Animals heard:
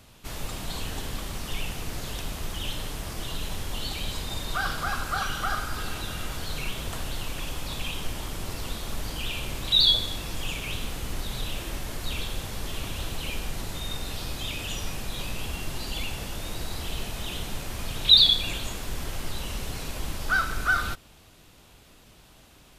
American Crow, Black-throated Green Warbler, Blue-headed Vireo, Eastern Wood pewee, Red-eyed Vireo